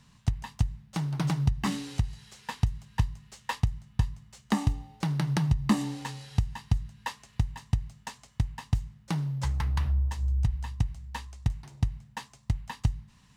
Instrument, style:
drum kit, latin